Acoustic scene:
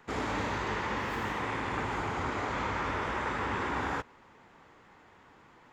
street